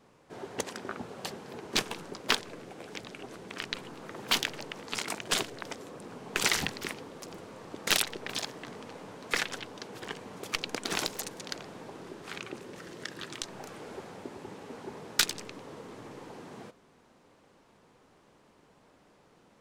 Rock walking river
Recorded at Eagle Creek trail on Tascam HDP2 using a Sterling Audio ST31 microphone.
field-recording, Nature, oregon, stream, waterfall